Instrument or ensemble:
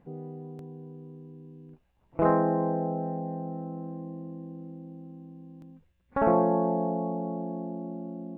electric guitar